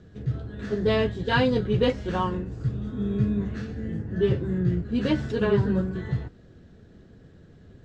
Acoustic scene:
cafe